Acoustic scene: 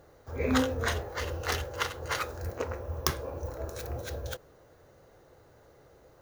restroom